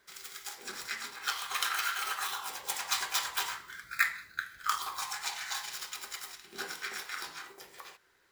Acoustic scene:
restroom